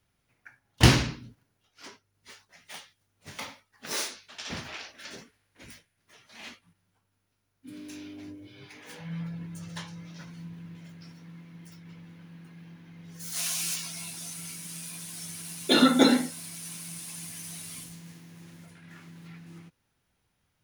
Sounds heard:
footsteps, microwave, running water, window open close